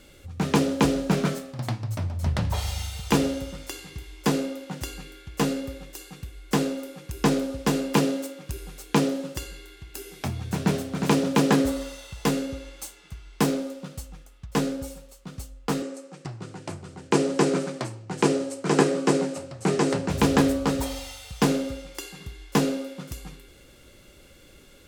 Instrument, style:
drum kit, rock